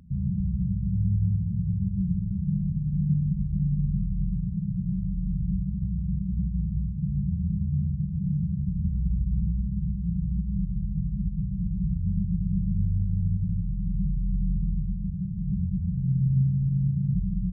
Spaceship engine 1
Deep and muffled engine sound heard from inside a huge spaceship. Sample generated via computer synthesis.
Alien, Engine, Futuristic, Galaxy, Outer-Space, Planet, Sci-Fi, SciFi, Space, Spaceship, Starship, UFO